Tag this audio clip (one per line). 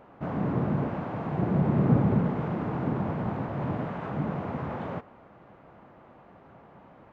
tone
wind
air
arctic
cold
winter